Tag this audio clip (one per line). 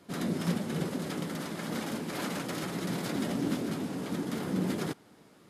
rain
hail